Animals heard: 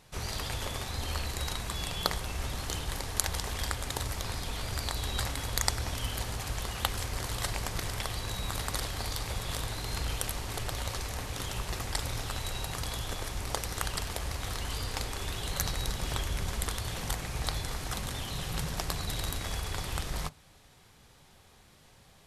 Black-capped Chickadee, Eastern Wood-Pewee, Red-eyed Vireo